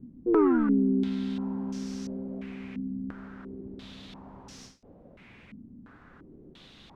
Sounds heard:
guitar, plucked string instrument, musical instrument, music